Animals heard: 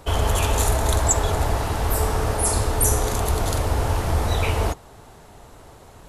Gray Catbird, Scarlet Tanager, unidentified bird